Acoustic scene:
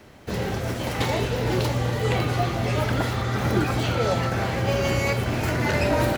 crowded indoor